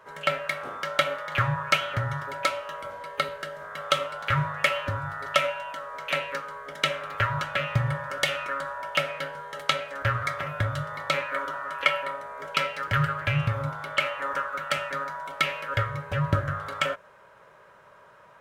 Ghatam-Morsing-Improvisation
A short on the fly rhythmic improvisation on Ghatam and Morsing. It starts out on a duple meter and slowly moves to a triple meter.
Ghatam, Morsing, Indian-percussion, Carnatic-music, CompMusic, Mouth-harp